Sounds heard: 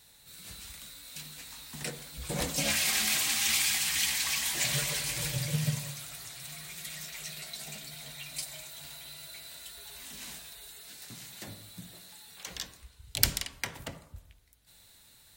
door open close, toilet flushing